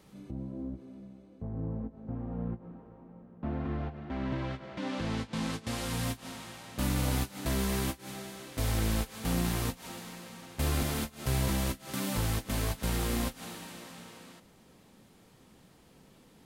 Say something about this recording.
INTRO Dance 02
Intro for a song, dance, electro style.
Made with FL Studio, Sytrus VST and more.
trance, dance, techno